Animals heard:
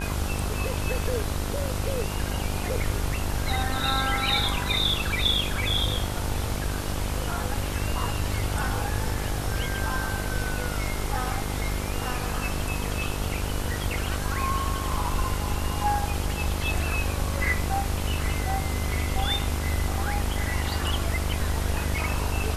Sulphur-breasted Bushshrike, White-browed Robin-Chat